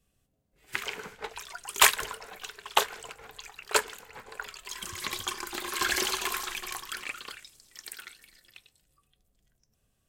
dipping a rag
housework, house